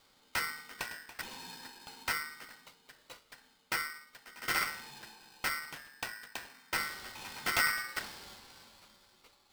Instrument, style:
drum kit, pop